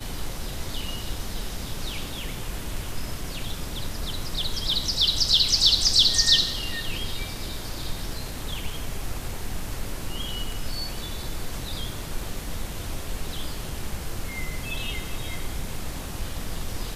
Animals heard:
Blue-headed Vireo, Hermit Thrush, Ovenbird